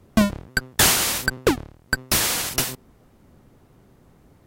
ET-1DrumLoop02
A pitch mangled drum loop. Recorded from a circuit bent Casio PT-1 (called ET-1).
bent, circuit